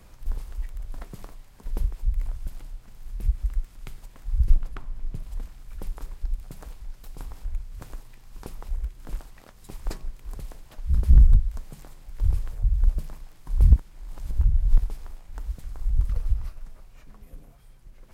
Two people walking in a hallway (no heels). Recorded with Olympus LS-100 hanging on our side near the floor. Might have some contact sound but overall not major interference.
footstep, walk, footsteps, walking, hallway